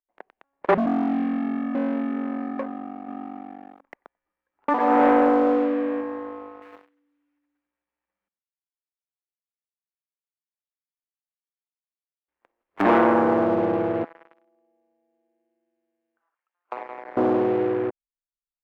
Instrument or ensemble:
electric guitar